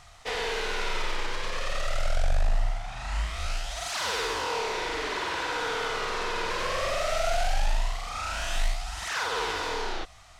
Alien Boomerang 03
24_48-Some experimentation with various plugs produced this noise.
alien, design, drone, experiment, sound, synth, synthesized, texture